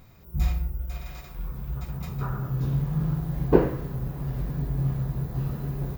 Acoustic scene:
elevator